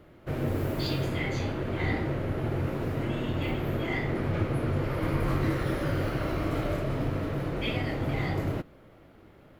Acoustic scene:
elevator